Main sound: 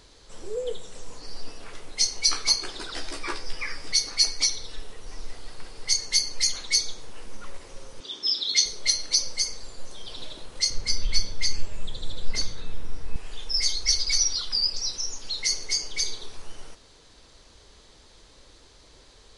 violin